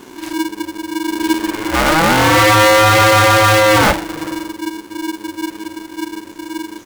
Cow moo #5
A very loud moo, expertly executed by the cow concerned, showing herself to be in particularly good voice on this fine day. Probably the best of the bunch in this sound pack.
cattle, countryside, cow, cows, farm, farm-animals, lowing, moo, mooing